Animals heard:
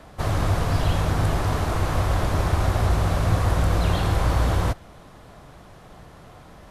Red-eyed Vireo